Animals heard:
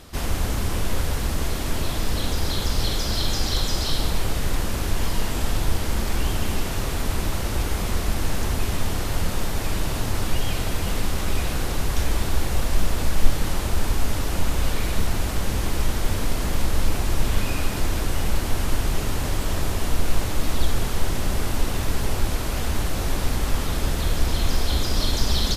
Ovenbird